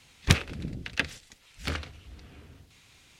Balloon sequence - Zoom H2
movement, random